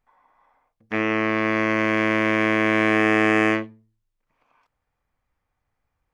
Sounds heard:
wind instrument and woodwind instrument, musical instrument, music